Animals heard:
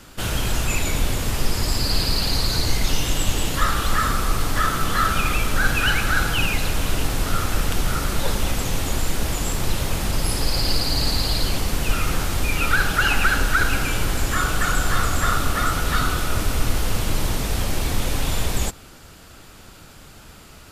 American Crow, American Robin, Black-capped Chickadee, Blackburnian Warbler, Pine Warbler